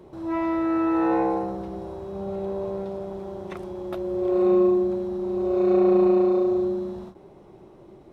Heavy wrought-iron cemetery gate opening. Short sample of the groaning sound of the hinges as the gate is moved. Field recording which has been processed (trimmed and normalized). There is some background noise.